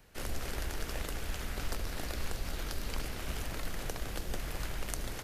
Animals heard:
Ovenbird